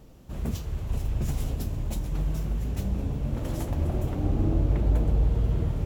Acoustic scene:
bus